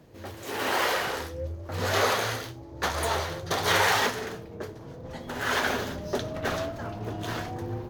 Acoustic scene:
bus